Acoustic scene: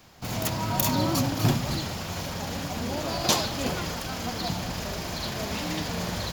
residential area